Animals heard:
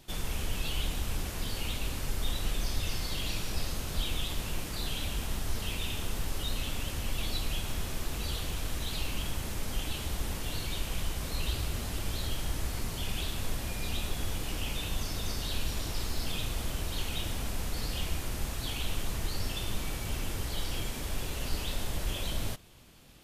Indigo Bunting, Red-eyed Vireo